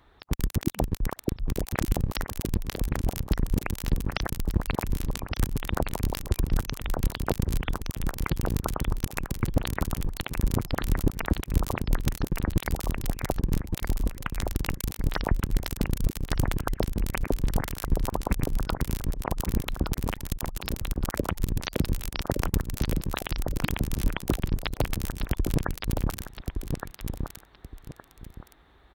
Boiling Liquid
Synthesized sound that reminds of boiling some kind of liquid.